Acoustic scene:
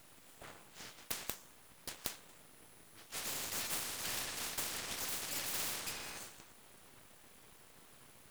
elevator